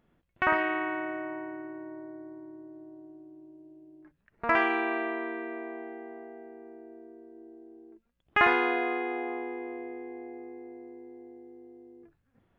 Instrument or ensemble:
electric guitar